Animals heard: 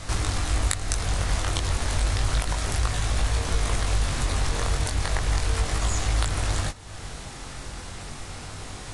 American Robin